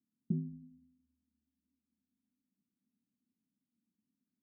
Nagra ARES BB+ & 2 Schoeps CMC 5U 2011
a grand wood baton hit with hand
drumstick, harmonics, percussion, pulse, resonance, wood